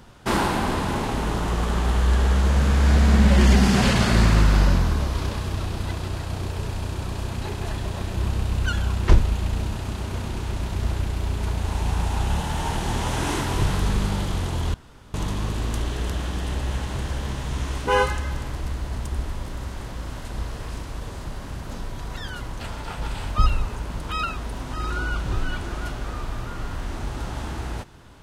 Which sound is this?
Larger Car Park
A busy supermarket car park with lots of traffic coming and going. Cars driving round looking for places to park. Doors opening and closing, people talking.
Olympus LS-5, internal mics, 15Hz low cut
big, car, carpark, cars, closing, doors, large, lot, music, opening, park, parking, passing, people, reversing, revving, talking, vehicles